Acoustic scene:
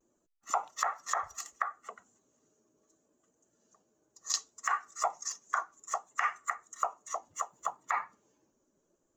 kitchen